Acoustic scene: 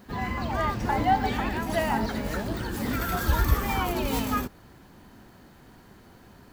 park